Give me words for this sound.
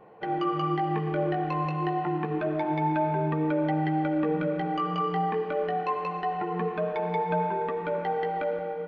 Trap rap hiphop vibe loop
loop, hop, hiphop, hip, trap, bpm, beat, arpeggiated